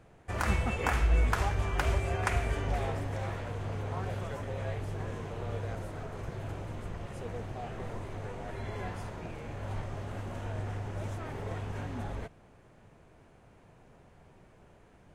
11comin round the mountain
The batter had just been struck by a pitch, and took first base. There's a quiet stretch while the next batter is getting up to the plate, mostly crowd murmurs. The organist tries to rouse the crowd a bit- without much success.
This one is good for general ambiance.
baseball, field-recording, minor, ambience, league, crowd